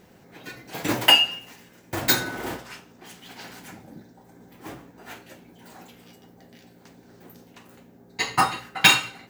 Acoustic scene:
kitchen